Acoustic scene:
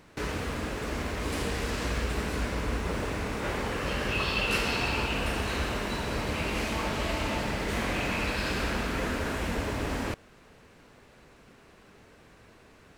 subway station